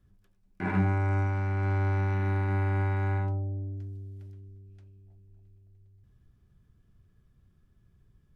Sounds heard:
bowed string instrument, musical instrument, music